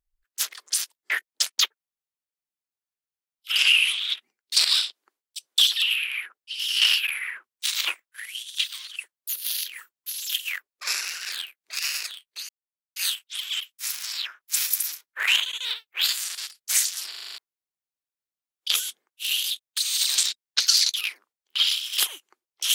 An assortment of rat creature vocalizations made using mouth movements. Could be used for any sort of insect- or rat-like creature.
Recorded with a Neumann KM-184 into a Sound Devices MixPre-3 II.
I make sound and music for games.